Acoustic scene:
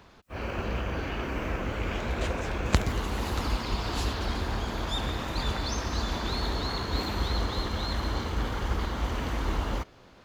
park